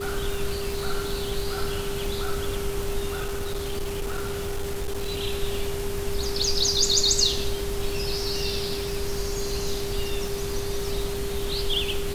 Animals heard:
American Crow, Black-throated Blue Warbler, Blue Jay, Chestnut-sided Warbler, Red-eyed Vireo, Yellow-rumped Warbler